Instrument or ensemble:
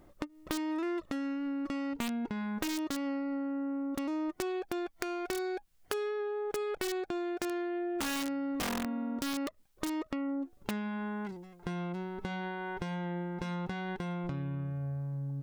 acoustic guitar